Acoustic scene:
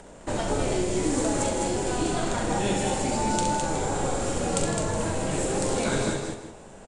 crowded indoor